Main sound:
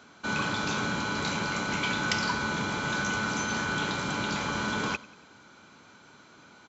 pump